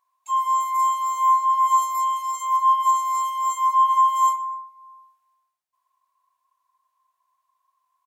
Glass Harp, C, Sustained, 1
Audio of an incredibly expensive, hand-crafted glass harp (alright, I found a wine glass in a cupboard). I filled it with enough water so that it produced the tone "C". The result works extremely effectively if plugged into a sampler. Have at it!
An example of how you might credit is by putting this in the description/credits:
The sound was recorded using a "H6 (XY) Zoom recorder" on 18th January 2018.
C, glass, harp, instrument, sine, sustained, wine